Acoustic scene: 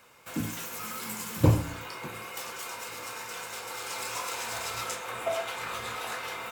restroom